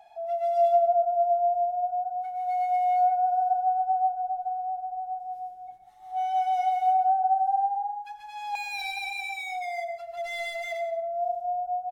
Jules' Musical Saw no voices
Here's the same Musical Saw but with some sound processing to edit out our voices.
saw, musical, edited, jules